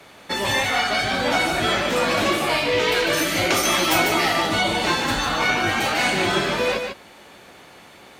A nighttime pub in Northern Ireland. We hear the chatter of lively voices, with traditional Irish music playing in the background. A bit of rattling silverware as well.